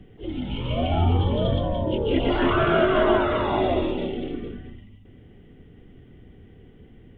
Oh WoW2
Audio, Background, Effect, Electronic, Funny, Sound, Spooky